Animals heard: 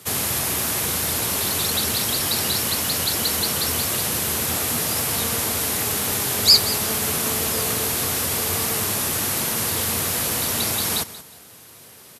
Hawaii Amakihi